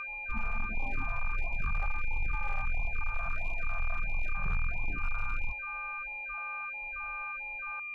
Violin player in suburban train Moscow - Petushki, OMNI mics
Street musician plays violin in a wagon of riding suburban train on Moscow-Petushki route.
Recorded with Roland R-26's internal mics.
street-musician, Moscow, wagon, field-recording, Russian, railway, suburban-train, ambience, crowd, street-music, train-ride, Russia, ride, Petushki, musician, train, violin